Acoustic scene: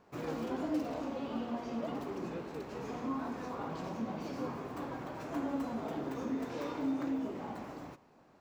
subway station